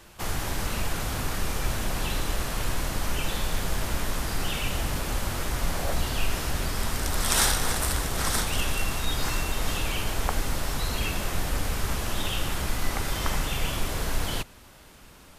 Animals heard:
Hermit Thrush, Red-eyed Vireo